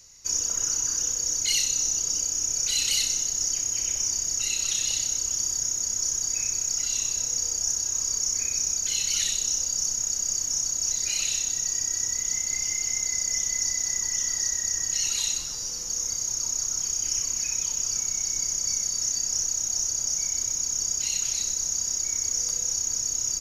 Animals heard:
Black-faced Antthrush, Buff-breasted Wren, Cobalt-winged Parakeet, Gray-cowled Wood-Rail, Gray-fronted Dove, Plumbeous Pigeon, Rufous-fronted Antthrush, Spot-winged Antshrike, Thrush-like Wren, unidentified bird